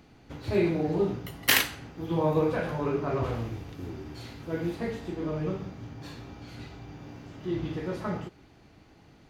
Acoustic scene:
restaurant